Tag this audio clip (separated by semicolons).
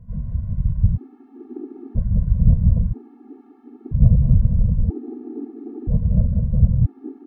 background; bad; clipping; cracking; crappy; editing; microphone; noise; whoosh; wind; windy